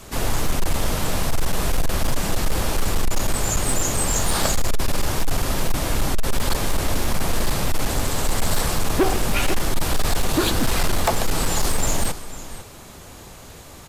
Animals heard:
Blackburnian Warbler